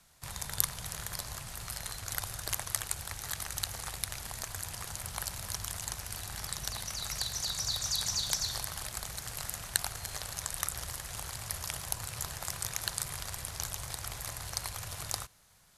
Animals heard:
Ovenbird